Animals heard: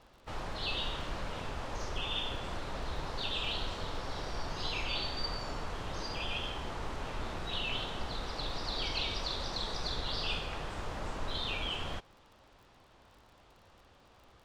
Black-throated Green Warbler, Ovenbird, Red-eyed Vireo